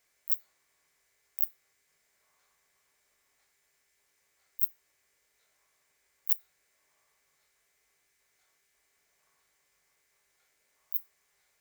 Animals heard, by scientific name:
Phaneroptera nana